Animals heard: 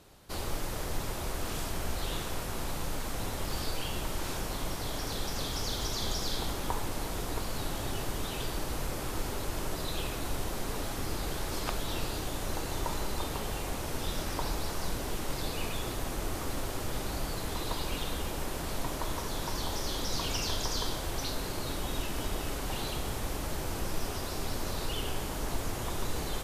Chestnut-sided Warbler, Ovenbird, Red-eyed Vireo, Veery